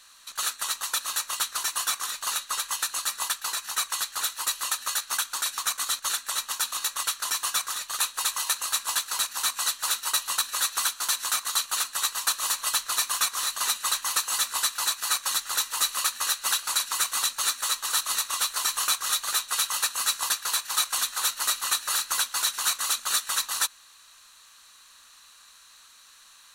Krakebs127bpm
6 takes recorded in MS stereo with AKG 414 and Octava Omni of me playing Krakebs, overdubbed, panned and mixed in Protools.
gnawa, Krakebs, MSstereo, overdubs, Qarqebs